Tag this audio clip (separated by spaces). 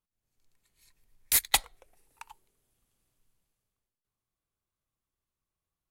clap compact field-recording Foley hands mic microphone movement percussive sound-design struck transient